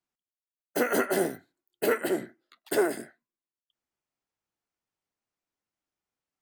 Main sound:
throat clearing